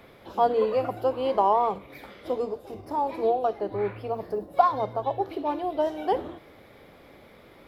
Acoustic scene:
crowded indoor